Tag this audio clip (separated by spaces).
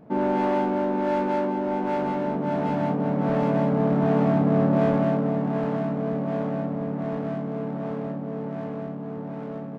ambient atmosphere digital sound-design synthesizer